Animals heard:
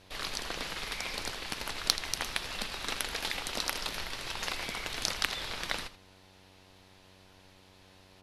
Omao